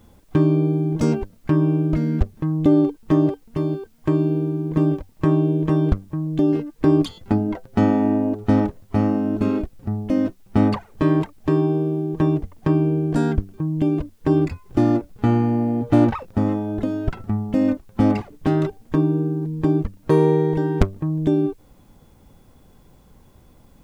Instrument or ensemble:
acoustic guitar